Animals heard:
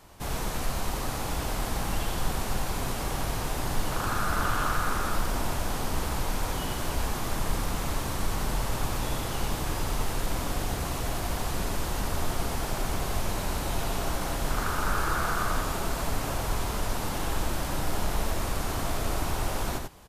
Hairy Woodpecker